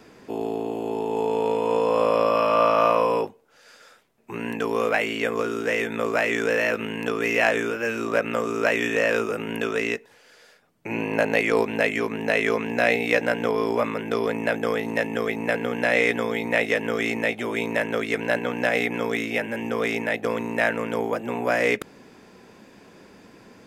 Assortment of Tuvan-esque throat singing and loop opportunities - all done with my vocals, no processing.
singing, detroit